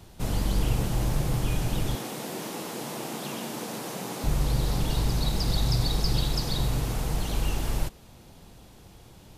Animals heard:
Ovenbird, Red-eyed Vireo